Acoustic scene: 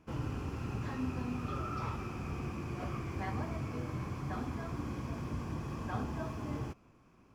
subway